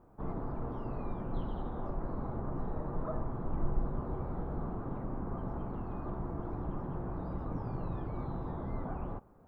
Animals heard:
Golden-faced Tyrannulet, Rufous-collared Sparrow